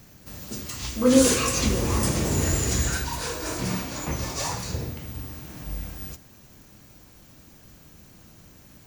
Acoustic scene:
elevator